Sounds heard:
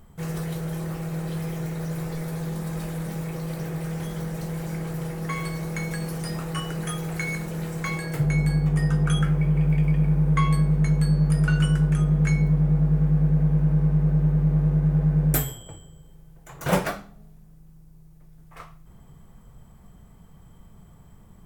door open close, microwave, phone ringing, running water